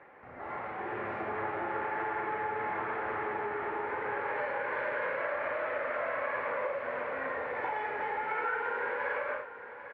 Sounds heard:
race car and auto racing, car, motor vehicle (road), vehicle